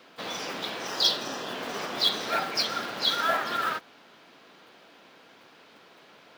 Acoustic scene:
park